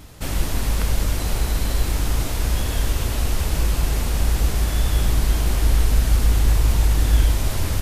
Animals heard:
Blue Jay